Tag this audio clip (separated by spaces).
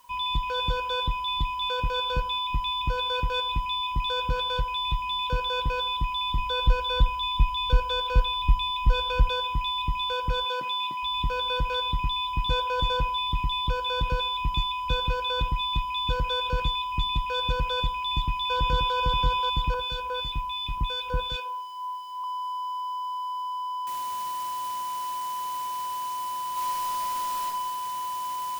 cardiac cardiac-arrest dead death dying ecg ekg failure heart heartbeat horror illness medicine poison shock sickness sudden-death